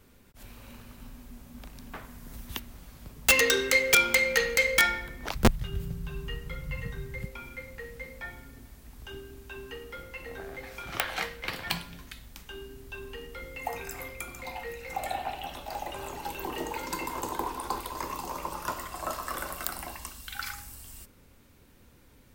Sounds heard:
phone ringing, running water